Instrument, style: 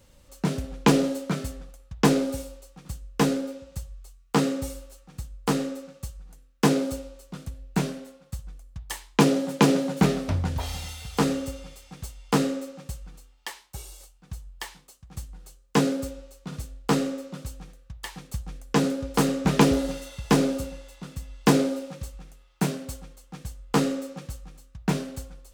drum kit, rock